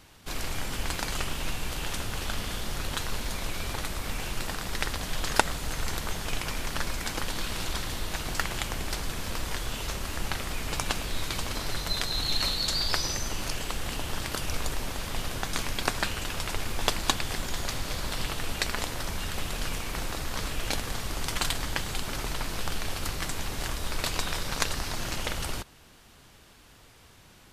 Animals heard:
Black-throated Blue Warbler, Blackburnian Warbler, Yellow-rumped Warbler